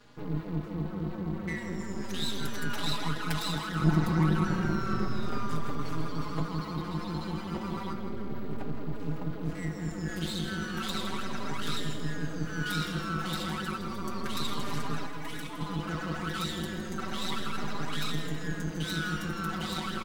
Galaxian Arcade Game
Sounds of Galaxian game.
UPD: changed the name, it was previously called Space Invaders by a mistake